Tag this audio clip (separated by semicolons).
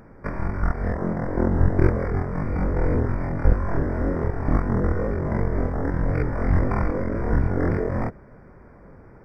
computer; data; rumble; mechanical; cyborg; spaceship; speech; artificial; engine; robot; analog; robotic; alien; machine